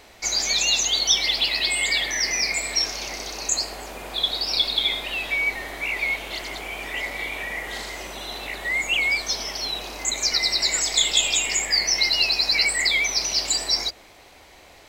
scottish morning 02
This recording was done on the 31st of May 1999 on Drummond Hill, Perthshire, Scotland, starting at 4 am, using the Sennheiser MKE 66 plus a Sony TCD-D7 DAT recorder with the SBM-1 device.
It was a sunny morning.
This is track 2.
If you download all of these tracks in the right order, you are able to burn a very relaxing CD.
field-recording, nature, birds, scotland, morning, dawnchorus, birdsong, countryside